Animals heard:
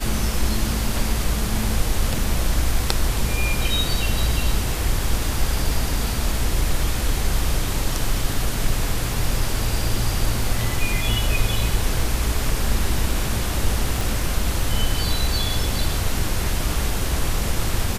Dark-eyed Junco, Hermit Thrush